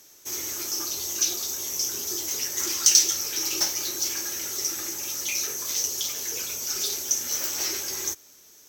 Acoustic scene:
restroom